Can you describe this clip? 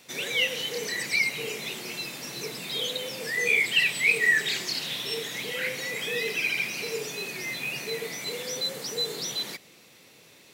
Dawn chorus in Gloucestershire, recorded May 2016. Open countryside, but near a hedge